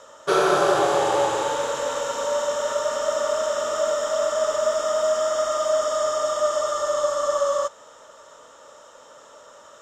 breath grp shk1 tmty1
Just some examples of processed breaths form pack "whispers, breath, wind". This is a granular timestretched version of the breath_group_shocked1 sample.
air, granular, noise, tension, wind, shocked, shock, suspense, breath, processed